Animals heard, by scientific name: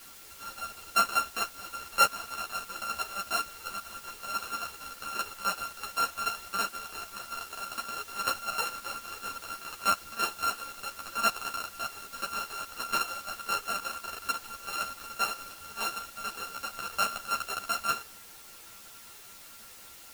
Boana bischoffi, Sphaenorhynchus surdus